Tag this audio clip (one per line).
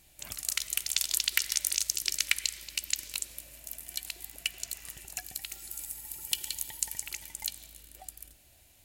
CZ
Czech
Pansk
Panska